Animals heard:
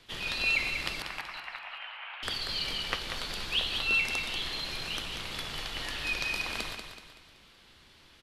Iiwi